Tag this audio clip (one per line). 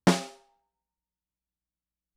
shot
unlayered
drum
Snare
sm-57